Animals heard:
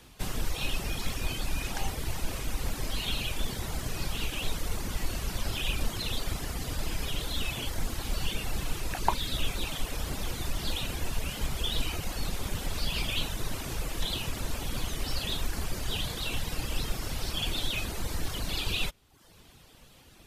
Black-throated Green Warbler, Common Raven, Red-eyed Vireo, Tufted Titmouse